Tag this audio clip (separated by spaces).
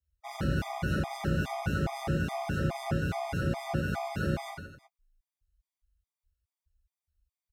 110 bass beat bpm club dance dub dub-step dubstep effect electro electronic lfo loop noise porn-core processed rave Skrillex sound sub synth synthesizer techno trance wah wobble wub